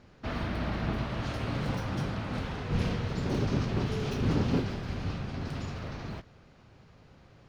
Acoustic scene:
bus